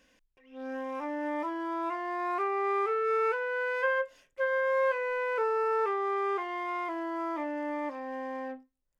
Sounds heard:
wind instrument and woodwind instrument, musical instrument, music